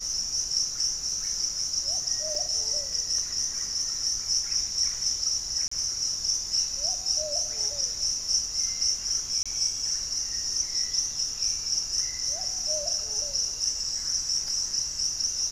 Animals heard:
Black-faced Antthrush, Dusky-capped Greenlet, Hauxwell's Thrush, Russet-backed Oropendola